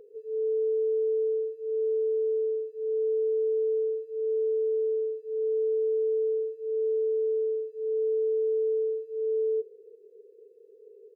Generate a sound then choose
Waveform: sinusoid
Frequency of the sound: 440Hz
Amplitude: 1
Time of the sound: 10 second
Click effect
Effect: phaser
Phase: 2; Frequency: 0,4; Depth: 100
Decrease the gain: -18 dB